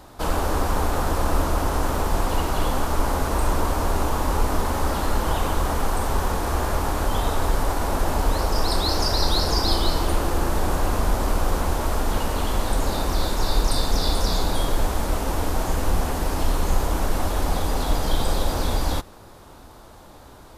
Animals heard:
Common Yellowthroat, Ovenbird, Red-eyed Vireo